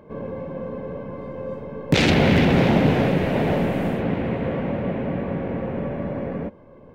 Air Raid Request
city being bombed. sorry i cant offer the siren alone look elsewhere.